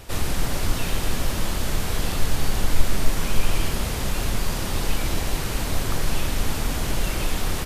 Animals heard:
Red-eyed Vireo